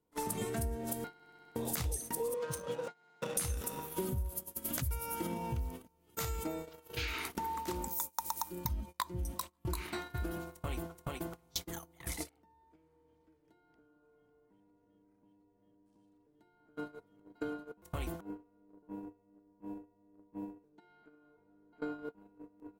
The end of one of my original songs called "I Still Dream". Plenty of warping and pitch shifting can be heard.